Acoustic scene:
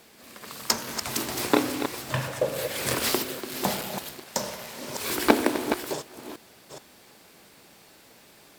elevator